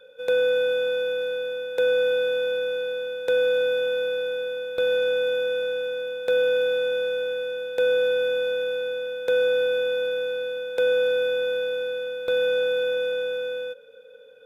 20 Pulse Bell Tone
This Is A Common Middle School Or High School Bell Tone
Phone, Car, Field-Recording, High, Ting, Driving, FM, Old, School, Ringing, Tone, Plate, Bell, Middle, Common, Ding, Open, Door, ring, Dial, Tune, Antique, Station, Close, Radio, Noise, Interior, Telephone